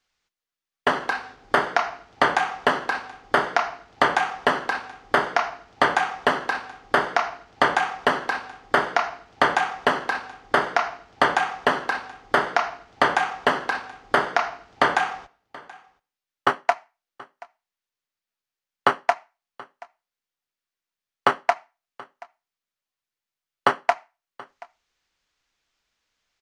recordings of ping pong. a bit processed so you don`t have to look for "clean" areas.